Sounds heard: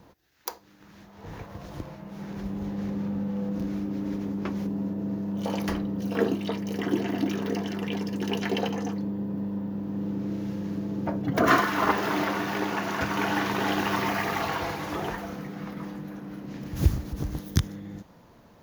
light switch, toilet flushing